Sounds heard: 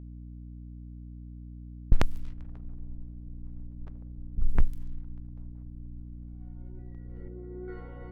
crackle